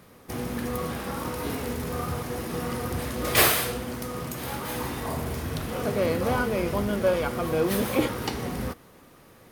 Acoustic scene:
restaurant